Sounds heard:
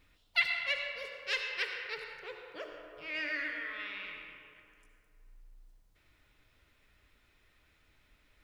laughter, human voice